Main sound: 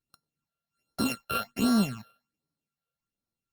cough